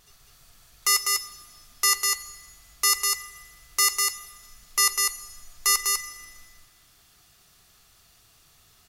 A laptop alarm tone.